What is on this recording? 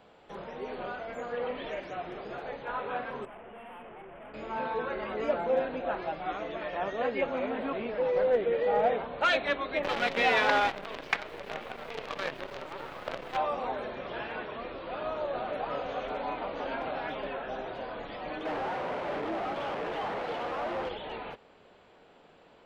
ambient noises in the traditional (and now extinct) Sunday flea market of pets named 'La Alfalfa'. Low fidelity / Ambiente en el mercado callejero de animales llamado La Alfalfa, que se celebraba los domingos en Sevilla. Baja fidelidad